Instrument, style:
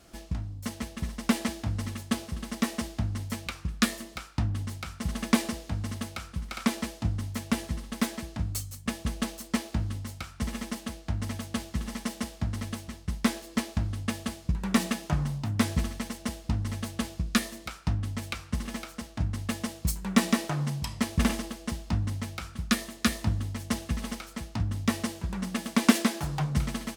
drum kit, latin